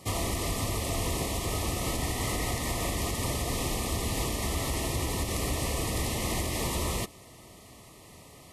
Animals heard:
Canada Goose